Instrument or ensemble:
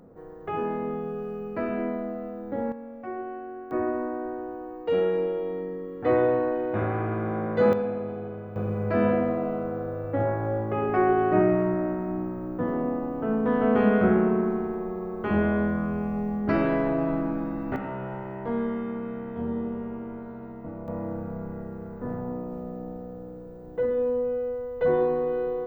solo piano